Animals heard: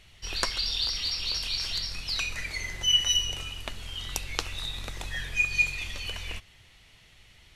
Hawaii Amakihi, Iiwi